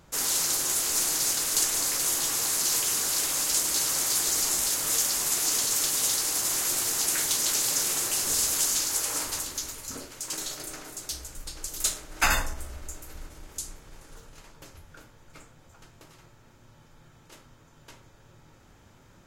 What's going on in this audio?
Shower longer faucet on and off
water, faucet, Shower